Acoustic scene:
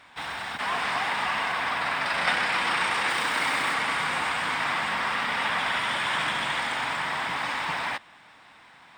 street